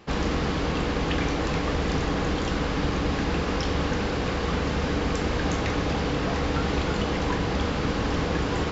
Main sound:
pump